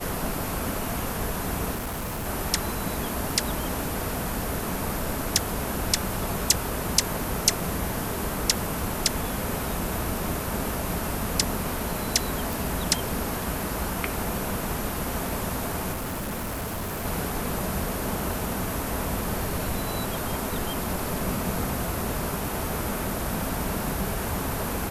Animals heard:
White-crowned Sparrow